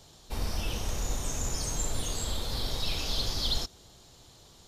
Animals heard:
Blackburnian Warbler, Northern Parula, Ovenbird, Red-eyed Vireo